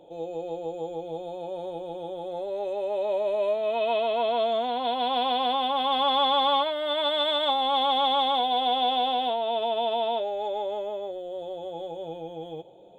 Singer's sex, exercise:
male, scales